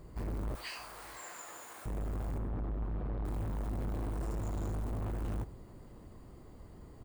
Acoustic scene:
park